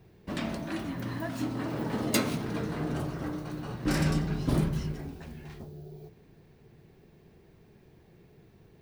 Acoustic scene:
elevator